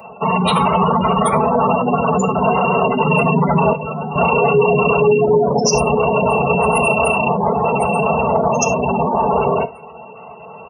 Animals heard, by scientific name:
Oecanthus pellucens